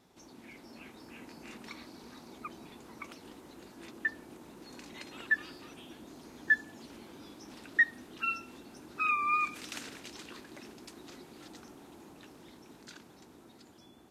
ag22jan2011t11
Recorded January 22nd, 2011, just after sunset.